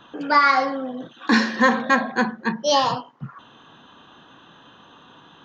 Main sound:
laughter